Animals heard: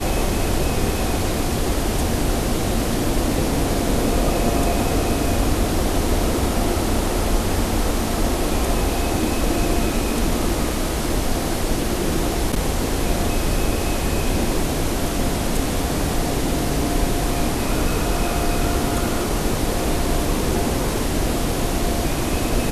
Tufted Titmouse